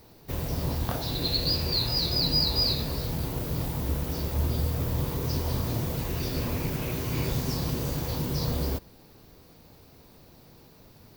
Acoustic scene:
park